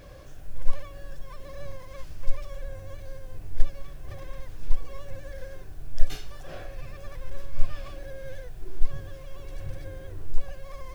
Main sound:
mosquito